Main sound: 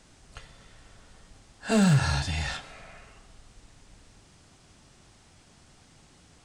sigh